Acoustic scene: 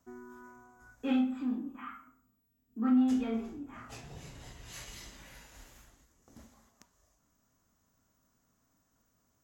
elevator